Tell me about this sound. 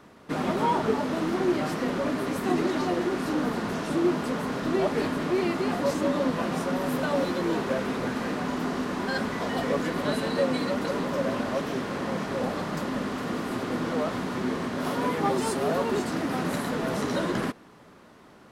Underground funikuler ride amb inside, Istanbul Turkey
Underground funikuler ride amb recorded in Istanbul
Istanbul, train, inside, ride, city, tram, amb, Underground, metro, funikuler, Turkey